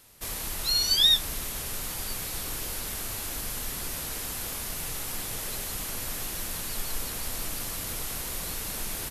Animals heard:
Hawaii Amakihi